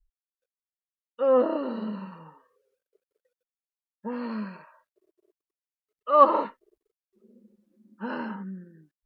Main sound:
sigh